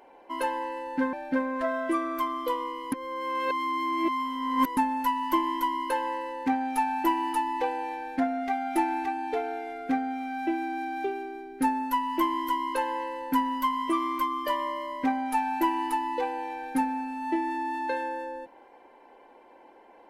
calm happy rpgTownBackground
Calm rpg town background music for a video game. 30 second theme that's looped three times.
background-music, calm, game, happy, loopable, music, rpg, town, video-game